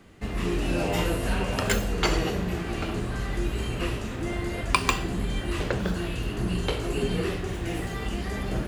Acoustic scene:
restaurant